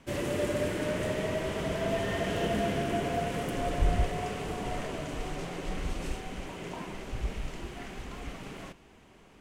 Field recording from Oslo Central Train station 22nd June 2008. Using Zoom H4 recorder with medium gain. On a platform, heavy rain, Local train departs.
atmosphere, norway, norwegian, train, train-station